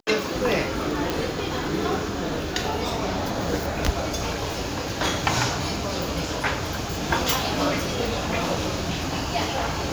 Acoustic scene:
crowded indoor